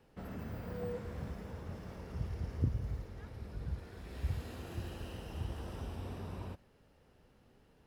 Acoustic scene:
street